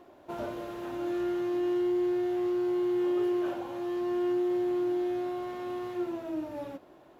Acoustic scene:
cafe